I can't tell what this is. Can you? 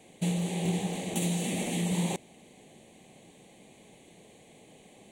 This is loop 27 in a series of 40 loops that belong together. They all have a deep dubspace feel at 60 bpm and belong to the "Convoloops pack 01 - back to back dubspace 60 bpm" sample pack. They all have the same name: "convoluted back to back loop 60 bpm"
with a number and letter suffix (1a till 5h). Each group with the same
number but with different letters are based on the same sounds and
feel. The most rhythmic ones are these with suffix a till d and these
with e till h are more effects. They were created using the microtonik VSTi.
I took the back to back preset and convoluted it with some variations
of itself. After this process I added some more convolution with
another SIR, a resonator effect from MHC, and some more character with (you never guess it) the excellent Character plugin from my TC powercore firewire. All this was done within Cubase SX.
After that I mastered these loops within Wavelab using several plugins:
fades, equalising, multiband compressing, limiting & dither.